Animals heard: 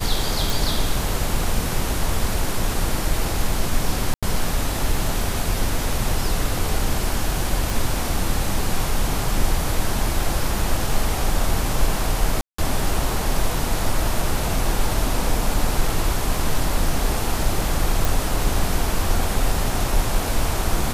Ovenbird